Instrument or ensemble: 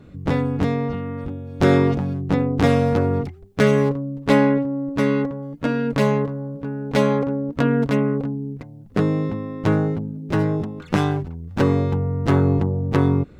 acoustic guitar